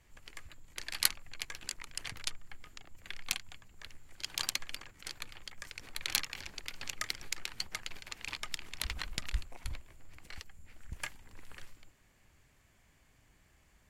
The sound of golf clubs rattling around in a golf bag. Quite of bit of wind noise and crickets, but there are points of clarity. "Golf Bag 2" is better. Recorded on a DR07 mkII in Southwest Florida.
If you can, please share the project you used this in.